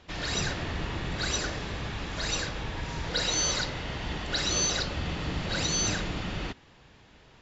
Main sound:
slide rail